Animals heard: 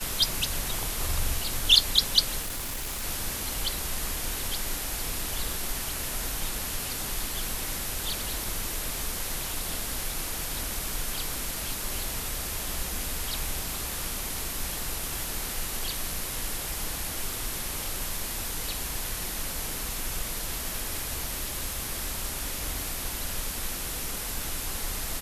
House Finch